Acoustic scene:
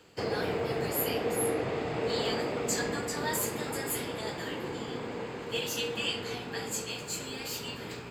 subway